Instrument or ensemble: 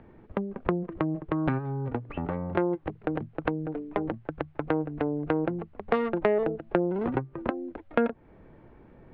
acoustic guitar